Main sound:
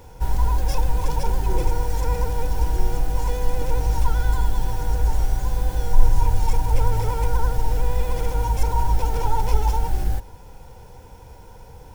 mosquito